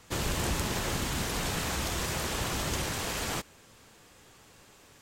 Rain, Thunder
Rain and Thunder
weather, storm, thunderstorm, Thunder